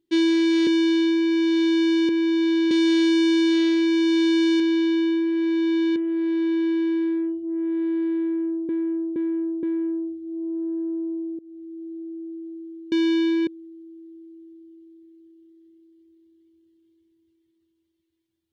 Dist sng E 6th str 5th frt Hrm
E (6th) string, 5th fret harmonic.